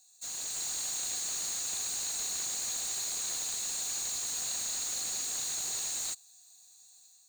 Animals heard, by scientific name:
Baetica ustulata